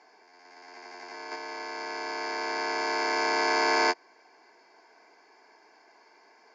spongeous-buildup
Digital garbage, looped, gets louder.